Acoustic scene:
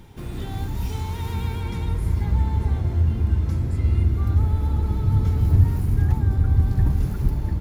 car